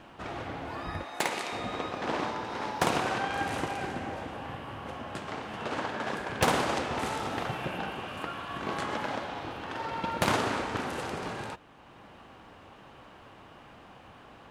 New Year's Fireworks Crowd
Apartment street party revelers celebrate the new year, watching the Auckland Sky Tower fireworks display.
year, drunk, new, crowd, happy, fireworks, cheers